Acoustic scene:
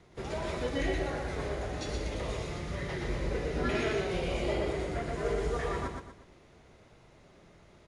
crowded indoor